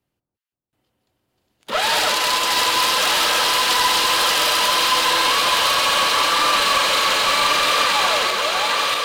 A shredder shredding paper